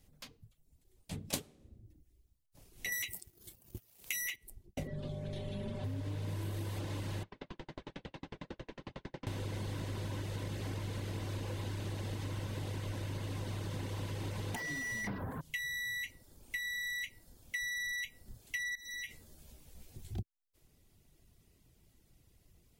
KitchenEquipment Microwave Stereo 16bit
messing with the microwave